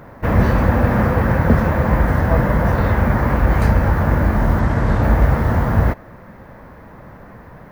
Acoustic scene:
residential area